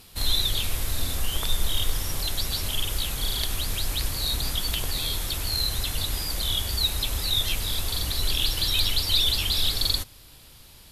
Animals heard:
Eurasian Skylark, Hawaii Amakihi